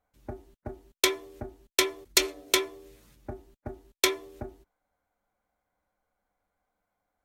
boxbeat80bpm
80bpm rythmicloop made from hitting a sodacan. No effects just pure sounds from the metalbox.
improvised, loop, drum-loop, percs, rhythm, beat